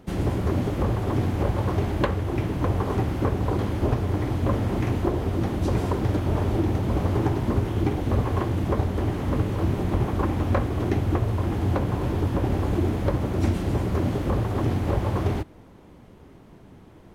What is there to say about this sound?
Recording made using the ZOOM H2n handy recorder. Sound/noise of escalator stairs, good for any scene filmd in subway.
city, escalator, metro, panska, stairs, subway, tube